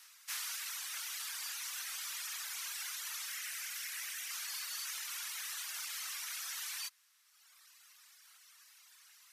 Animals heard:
Black-throated Green Warbler